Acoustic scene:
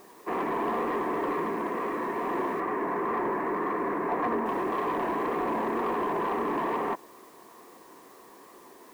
car